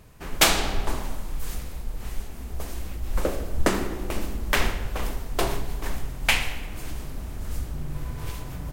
Down building stairs
building, downstairs, footsteps, stair, stairs, steps